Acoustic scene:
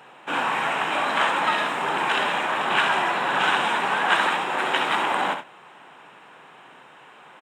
park